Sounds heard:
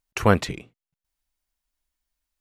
speech, human voice